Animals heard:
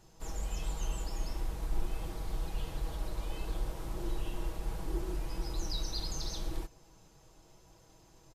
Black-and-white Warbler, Canada Warbler, Red-breasted Nuthatch, Red-eyed Vireo